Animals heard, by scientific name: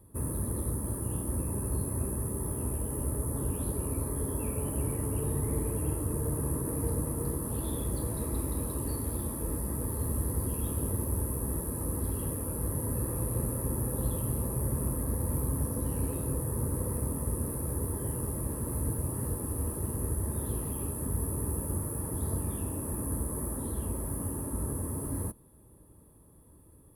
Okanagana rimosa